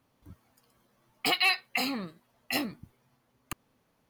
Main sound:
throat clearing